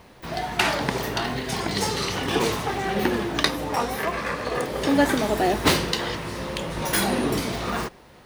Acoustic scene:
restaurant